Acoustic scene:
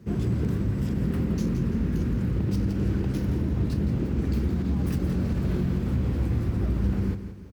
street